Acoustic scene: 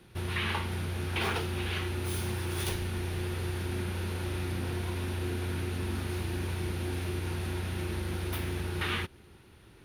restroom